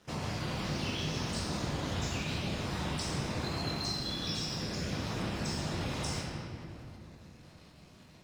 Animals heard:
Black-throated Blue Warbler, Black-throated Green Warbler, Eastern Chipmunk, Red-eyed Vireo